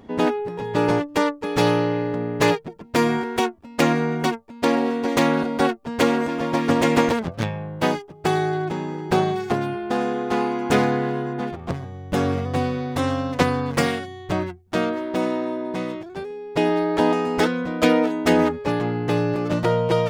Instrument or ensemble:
acoustic guitar